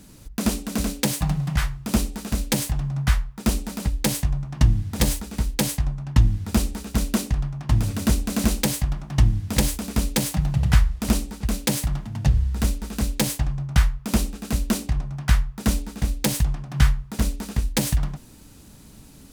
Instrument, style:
drum kit, latin